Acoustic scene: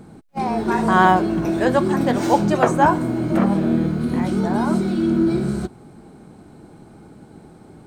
restaurant